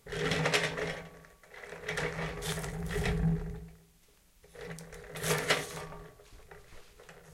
Rolling a large object with wheels